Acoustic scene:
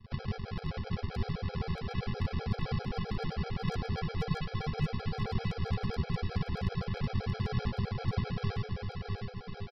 bus